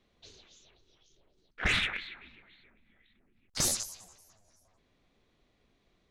Sifi Gun
This was made as more of a sifi air rifle rather than a "laser" pistol. However it can still work both ways. The track has three sound effects. They all have a "similar" sound but some very in pitch or tempo.
air, gun, laser, launcher, pistol, rifle, rocket, sifi